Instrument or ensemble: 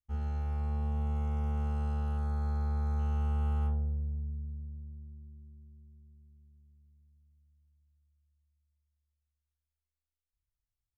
contrabass